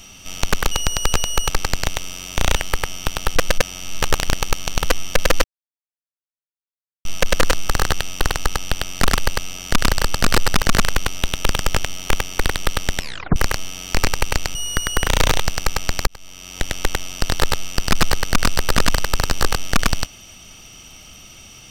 Keyboard operating sounds
When you sit hammering on your keyboard, be glad you don't 'hear' all that chat between keyboard and computer. In reality, it's about very fast electrical signals, which you don't hear, but can study on a scope or freq analyzer. I have transformed the signals so you can 'hear' what the keyboard says to computer.
computer, signals, keyboard, electric